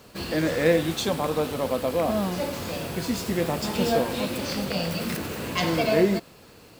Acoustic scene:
crowded indoor